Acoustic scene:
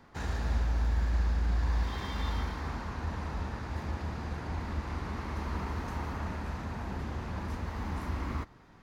residential area